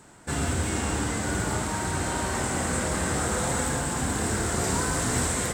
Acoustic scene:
street